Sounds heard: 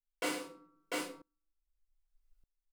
snare drum, drum, percussion, musical instrument, music